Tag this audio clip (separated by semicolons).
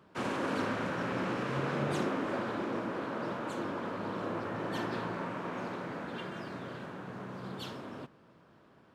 traffic; city; car; morning; residential; chicken; rooster; ambience; birds